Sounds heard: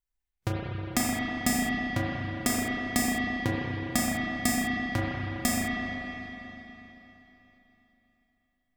keyboard (musical), musical instrument, music